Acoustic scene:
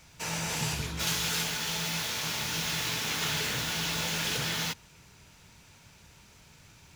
restroom